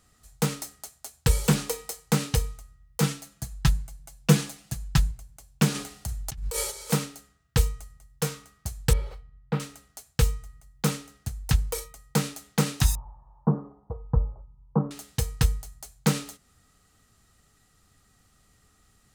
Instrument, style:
drum kit, rock